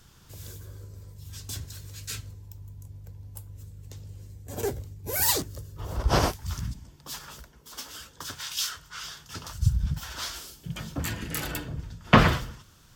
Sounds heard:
footsteps, wardrobe drawer open close